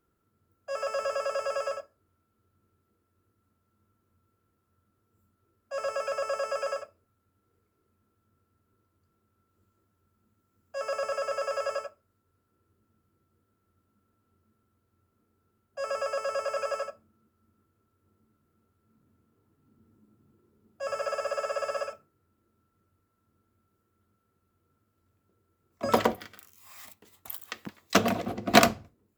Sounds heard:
door open close, phone ringing